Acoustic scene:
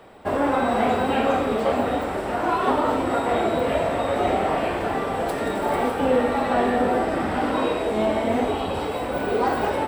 subway station